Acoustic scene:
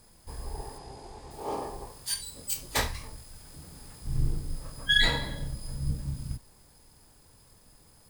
elevator